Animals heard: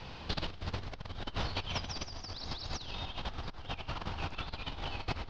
American Robin, Chestnut-sided Warbler